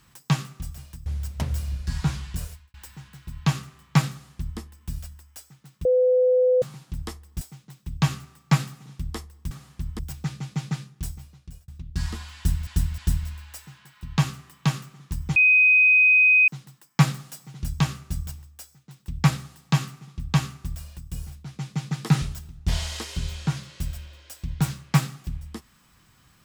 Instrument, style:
drum kit, funk